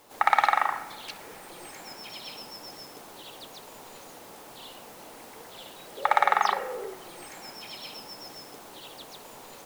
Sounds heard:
bird vocalization and bird call and bird song, bird, wild animals, animal